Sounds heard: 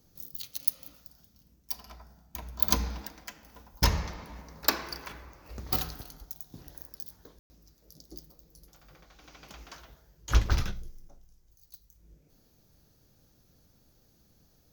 door open close, footsteps, keychain